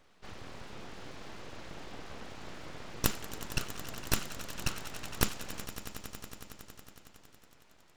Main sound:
valve